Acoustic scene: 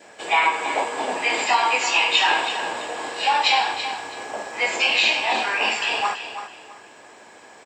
subway